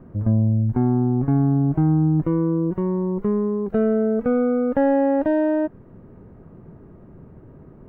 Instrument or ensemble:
electric guitar